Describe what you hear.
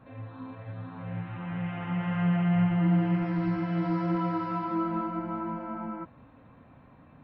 Ambient soundscape created with MetaSynth.
space, evolving, artificial, pad, dreamy, soundscape, ambient